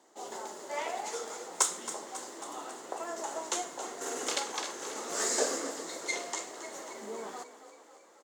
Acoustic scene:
cafe